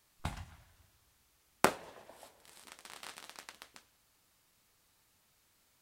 Single shot bottle rocket with crackling sparkly thing recorded with laptop and USB microphone.